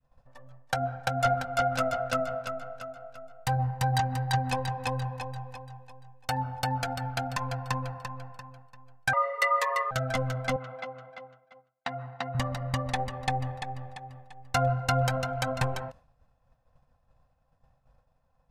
Wood echo
A breezy wood sound that has been recorded through a MIDI keyboard in a sequence of chords.
Echo, chord, Breezy, Atmosphere, midi